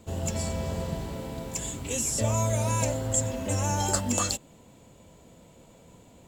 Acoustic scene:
car